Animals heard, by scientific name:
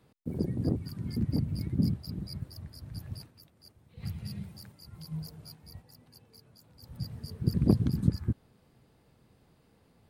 Gryllus lineaticeps